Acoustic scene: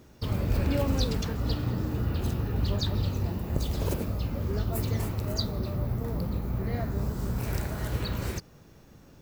park